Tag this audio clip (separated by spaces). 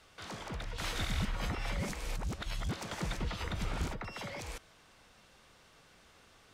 from Sounds